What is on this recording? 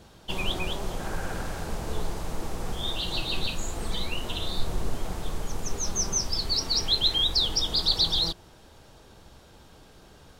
A field recording test to hear what these low noise omni capsules sound like. There will be no stereo field because both capsules were very close together in a Dead Cat, windy conditions.FEL BMA1 pre.